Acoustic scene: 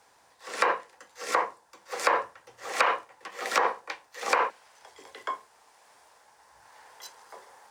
kitchen